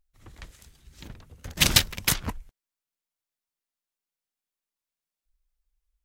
Paper torn down the middle. Recorded with a shotgun mic at a close distance.